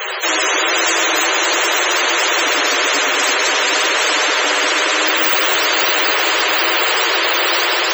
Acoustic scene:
street